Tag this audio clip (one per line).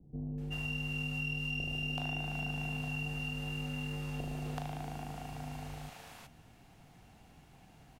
Ambiance
Free
Horror
Ambient
Cinematic
suspenseful
Ambience
Movie
Atmosphere
Dark
Drone
Film
Spooky